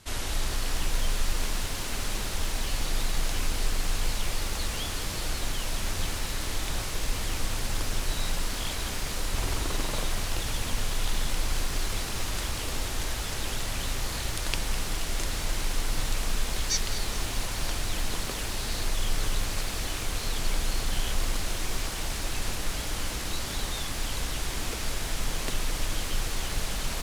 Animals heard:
Eurasian Skylark, Hawaii Amakihi, House Finch